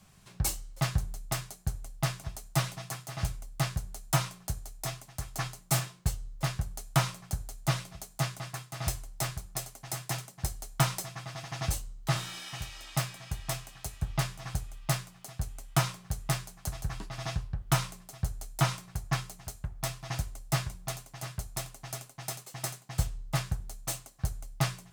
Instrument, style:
drum kit, dance